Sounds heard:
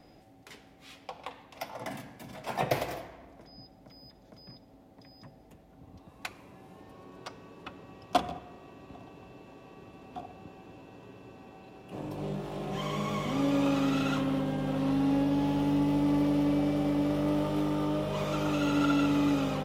coffee machine, footsteps